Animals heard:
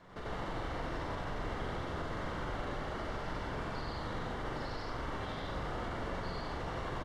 Dusky Flycatcher